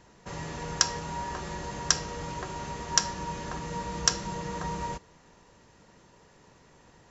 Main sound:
valve